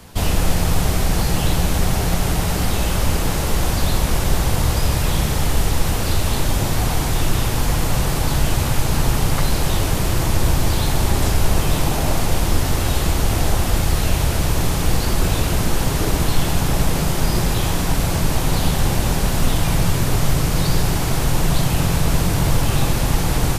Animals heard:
Red-eyed Vireo